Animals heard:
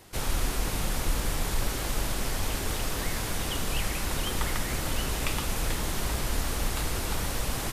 Black-headed Grosbeak